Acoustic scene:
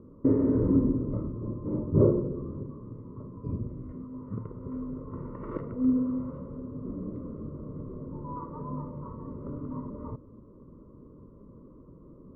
elevator